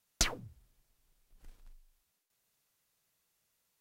electro harmonix crash drum